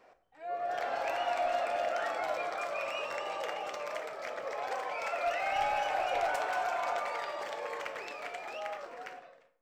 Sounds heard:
applause, crowd, cheering, human group actions